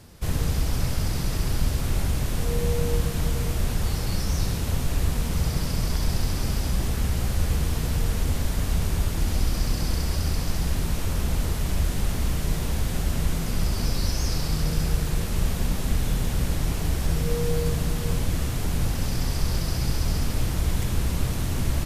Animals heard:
Dark-eyed Junco, Magnolia Warbler